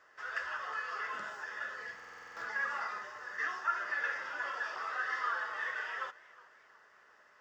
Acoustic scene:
crowded indoor